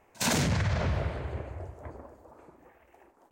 explosion big 02
Made with fireworks